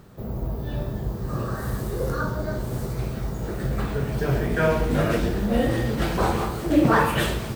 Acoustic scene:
elevator